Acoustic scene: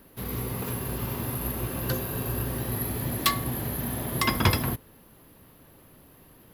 kitchen